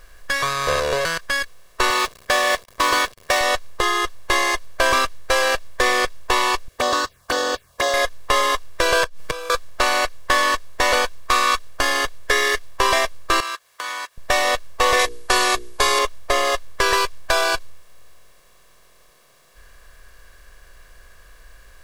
rave sound made with a Virus Access A
electronic, rave, techno, virus